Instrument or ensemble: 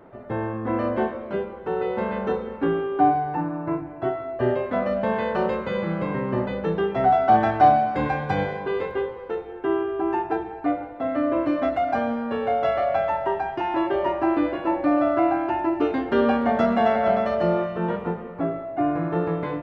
solo piano